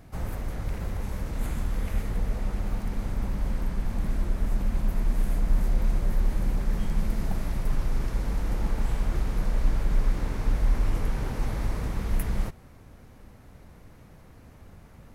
Group A A-FieldRec
Field Recording for the Digital Audio Recording and Production Systems class at the University of Saint Joseph - Macao, China.
The Students conducting the recording session were: Ip, Henry Chi Chong; Lam Song Kit; Vong Wang Cheng; Lam Hao San; Lao, Thomas Chon Hang
field-recording, Garden, macao, soundscape